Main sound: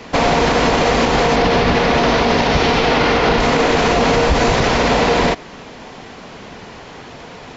fan